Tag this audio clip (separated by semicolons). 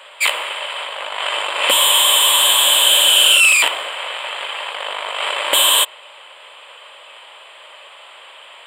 distortion; noise; pulsating; interference; shortwave; industrial; radio; white-noise; am; electronic; frequency-sweep